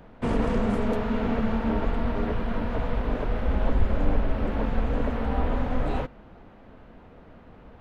TC2000.08.Cabalen.LaRadio
Howling engines far away.
Diego (my partner at car-races, likes to chat and make friends) finally found someone to chat endless with: "The-Commentator-That-Only-Speaks-Boludeces”
A tiny drummer (thanks ERH) or a butterfly trapped inside (thanks HammerKlavier) my telephone
car, field-recording, male, race, signal, sound, speech, zoomh4